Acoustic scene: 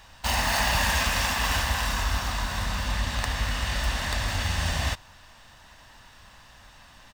street